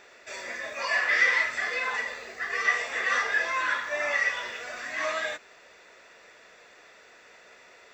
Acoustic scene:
crowded indoor